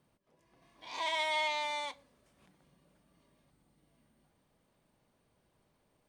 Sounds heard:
livestock and farm animals and working animals, animal